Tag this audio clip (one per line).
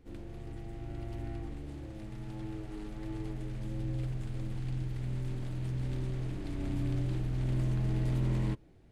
ambiance
atmospheric
cello
dark
dark-theme
emotional
rain
soundtrack
strings
violin
war
world-war